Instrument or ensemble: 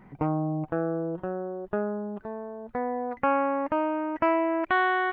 electric guitar